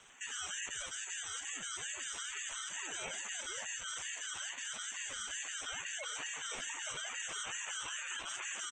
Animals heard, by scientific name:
Cicada orni